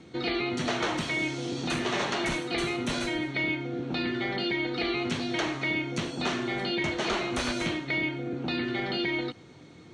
random voice memos